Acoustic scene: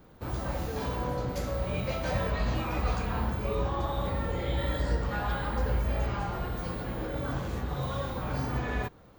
cafe